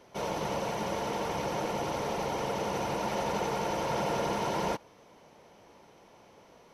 Air compressor - On run off
Full machine cycle of an unbranded air compressor turned on, running freely and turned off.
25bar, 80bpm, air, compressor, concrete-music, crafts, labor, metalwork, pneumatic-tools, pressure, tools, work